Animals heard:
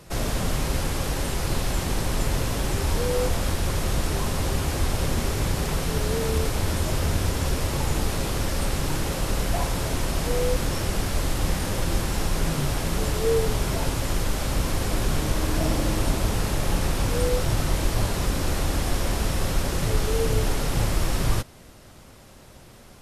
White-tipped Dove